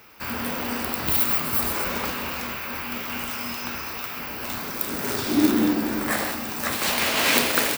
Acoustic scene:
elevator